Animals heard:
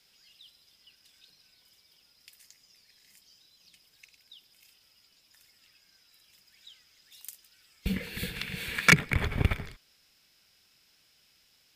Scarlet-chested Sunbird